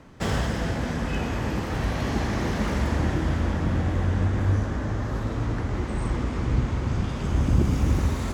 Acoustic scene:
street